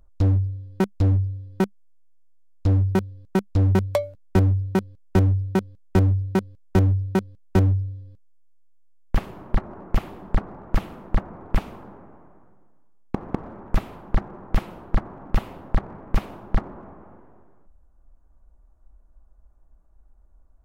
znet_sequencer 0.1 Puredata patch that generates different sounds with a "ip sequencer". Network traffic is captured by pdpcap, ip sequencer generates a different bang for each protocol (ip, tcp, udp and icmp), and the sound system has the assigned sound for them (sampler, drums, noises, etc...)
So, the "music" (or noise) is generated by a sequencer based on IP network traffic, so as we surf the web it generates a song.